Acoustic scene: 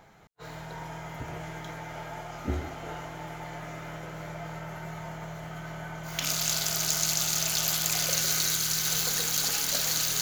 restroom